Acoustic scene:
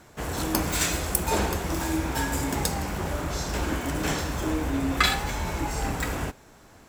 restaurant